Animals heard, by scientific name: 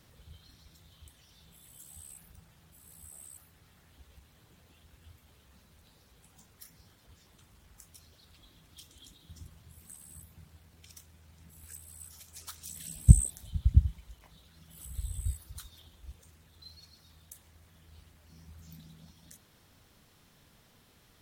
Pteronemobius heydenii